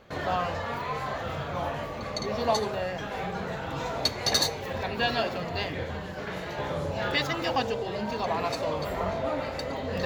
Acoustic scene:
crowded indoor